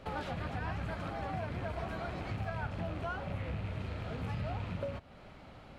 Marcha estudiantil 14 julio - 08 guanacos zorrillos y pirotecnia
llegan los guanacos y zorrillos
y suenan rejas para barricadas
pirotecnia aplaudida.
Avanzar, avanzar, por la calle principal.
educacion, exterior, people, pirotecnia